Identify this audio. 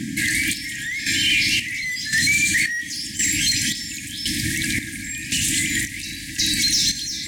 Small Creek & Birds
A small creek and lots of birds in the surroundings.
Recorded with a Marantz and two DPA 4061s on the ground with two metres between them.
river, summer, forest, liquid, water, background-sound, ambient, relaxing, ambience, flow, stream, nature, trickle, wild, creek, atmos, soundscape